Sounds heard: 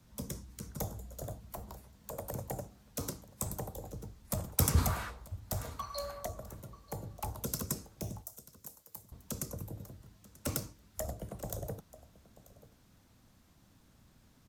keyboard typing, phone ringing